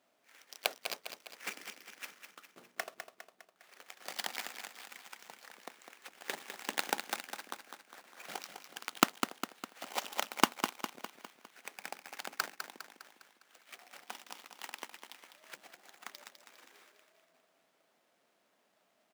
Glass crushed 1
glass pieces broken smashed
glass, smashed, broken, pieces